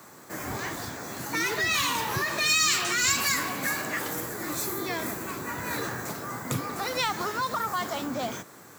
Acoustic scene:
park